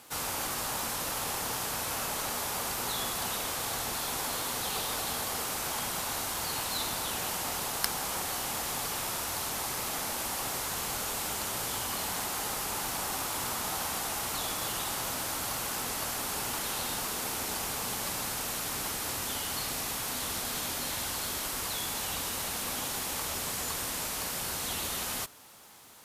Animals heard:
Blue-headed Vireo, Ovenbird